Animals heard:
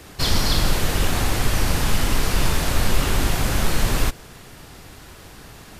Ovenbird, Red-eyed Vireo